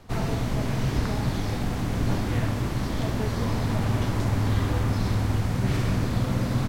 backyard day light people activity distant traffic Verdun, Montreal, Canada
Canada, backyard, people